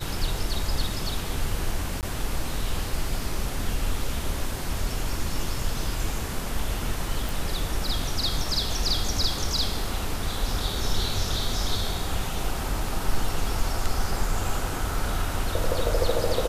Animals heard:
Blackburnian Warbler, Ovenbird, Pileated Woodpecker